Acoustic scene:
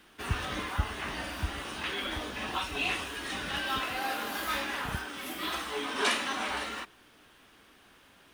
restaurant